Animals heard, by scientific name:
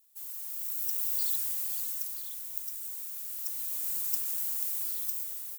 Saga hellenica